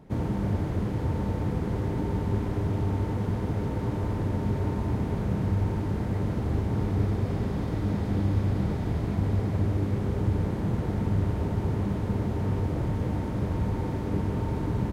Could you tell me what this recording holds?
Roomtone ParkingGarage Zwolle Ground Front
Front recording of surround room tone recording.
roomtone, sound, sounddesign, surround